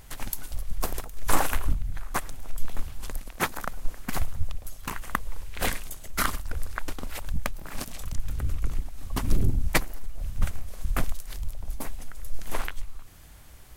Walking on Rocks 02
This is a brief recording of hiking boots on small to medium loose rocks on a mountain fire road. May be good for a podcast as a background sound effect.
boots, Field-recording, hiking, Walking-on-rocks